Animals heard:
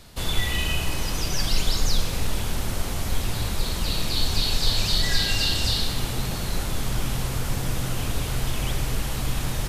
Chestnut-sided Warbler, Eastern Wood pewee, Ovenbird, Red Squirrel, Wood Thrush